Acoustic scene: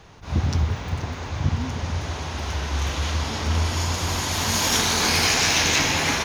street